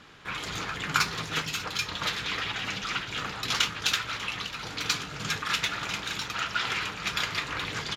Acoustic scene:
kitchen